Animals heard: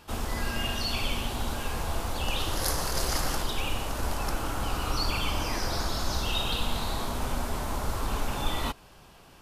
Chestnut-sided Warbler, Red-eyed Vireo, Wood Thrush